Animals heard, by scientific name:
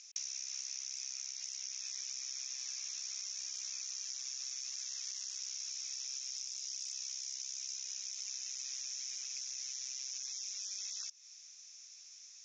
Arunta perulata